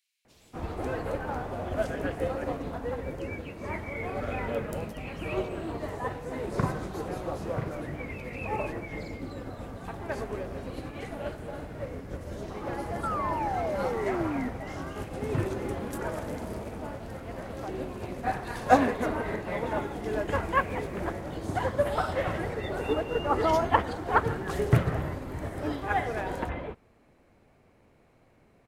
Recording in a public square outside Vivaldi church in Venice. Kids playing soccer, Italian speech, birds, tourists.